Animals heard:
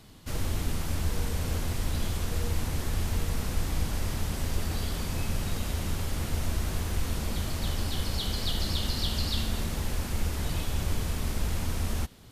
Hermit Thrush, Ovenbird, Yellow-bellied Flycatcher